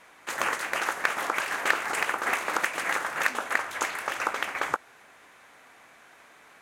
Clapping at a small event in Portland OR, recorded on Tascam DR07
Clapping, crowd, public